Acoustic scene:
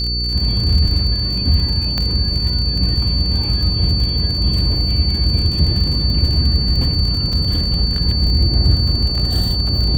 bus